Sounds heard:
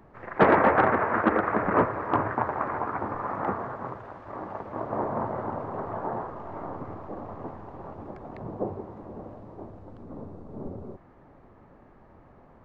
thunder, thunderstorm